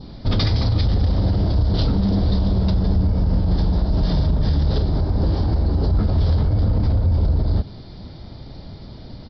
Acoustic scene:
bus